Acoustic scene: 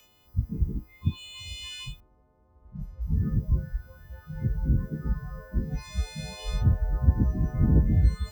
residential area